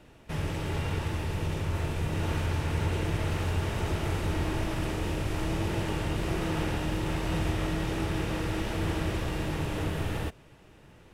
110802-unload blackcurrent
02.08.2011: third day of the research project about truck drivers culture. Neuenkirchen in Germany. Fruit-processing plant (factory producing fruit concentrates). Entry at the back of the factory. Sound of the truck engine. Truck driver and navigation voices.
silos, engine, refrigerating-machine, germany, field-recording, forklift, truck, buzz, drone, factory, voice, navigation, neuenkirchen, noise